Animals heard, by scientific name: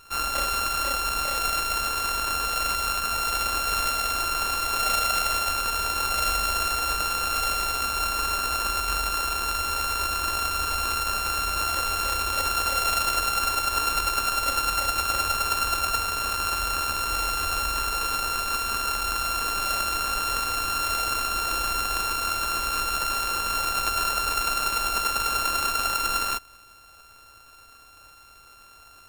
Boana albopunctata, Boana lundii